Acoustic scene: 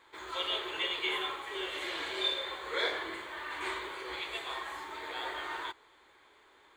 crowded indoor